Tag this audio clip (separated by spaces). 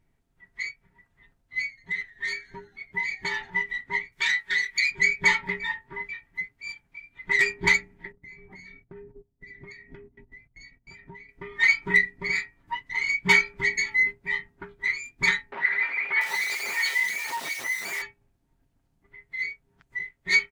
bucket creak cringe metal sqeak